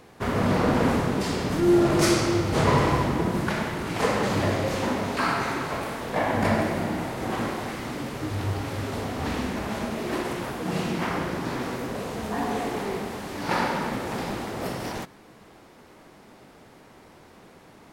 Churchgoers and tourists in the church of Madonna del Sasso.
They are leaving after mass or taking pictures.
Recorded in Ticino (Tessin), Switzerland.